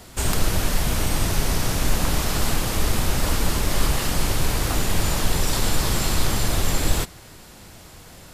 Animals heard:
Blackburnian Warbler, Golden-crowned Kinglet